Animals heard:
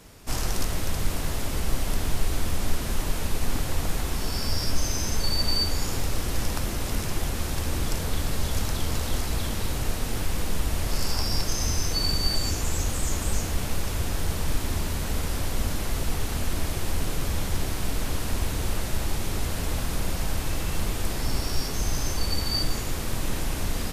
Black-throated Green Warbler, Blackburnian Warbler, Ovenbird